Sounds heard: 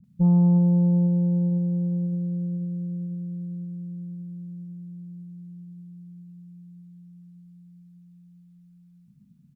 piano, keyboard (musical), musical instrument, music